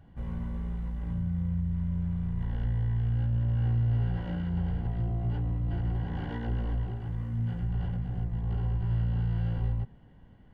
Ambience Sinister Electric Cello Loop 03
An electric cello ambience sound to be used in sci-fi games, or similar futuristic sounding games. Useful for establishing a mystical musical background atmosphere for building up suspense while the main character is exploring dangerous territory.